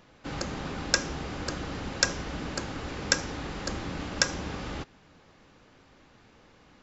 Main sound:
valve